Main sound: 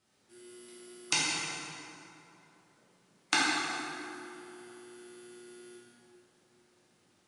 vacuum cleaner